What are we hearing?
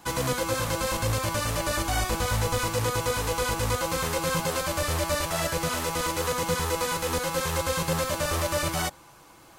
The third part in phobos. i added a saw melody and a bassline.